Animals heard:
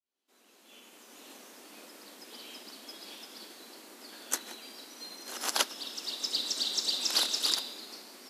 Black-and-white Warbler, Eastern Wood pewee, Ovenbird, Red-eyed Vireo, Winter Wren